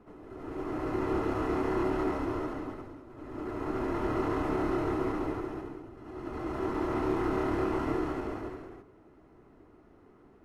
Electric noise 03
The curve has been drawed in Audacity and edited
computer, automation, mechanical, electronic, space, machine, robot, android, robotic, droid